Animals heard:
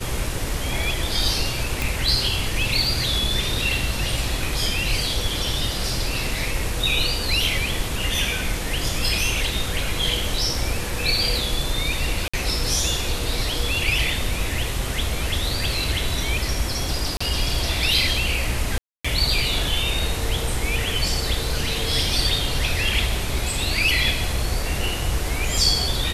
Common Yellowthroat, Eastern Wood-Pewee, Gray Catbird, Great Crested Flycatcher, Northern Cardinal, Northern Waterthrush